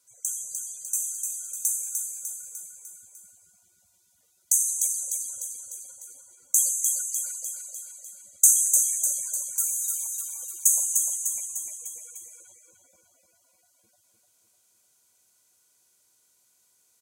high-hat cadenza
striking top hi-hat independently
cymbal, drone, dry-cymbals, hi-hat, overtones